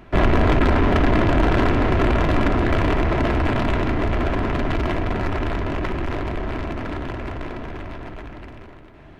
Space Shuttle Launch
I was fooling around with a brown noise, when suddenly I heard that distinctive, unmistakable rocket launch sound you hear in vintage footage. With a little more manipulation, I got this. Almost the real thing, but the highest quality!